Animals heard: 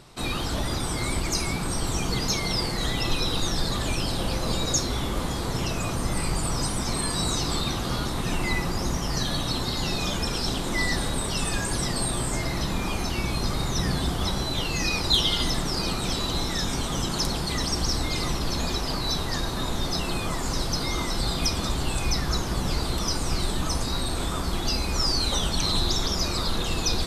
Golden-faced Tyrannulet, Rufous-collared Sparrow, Yellow-backed Oriole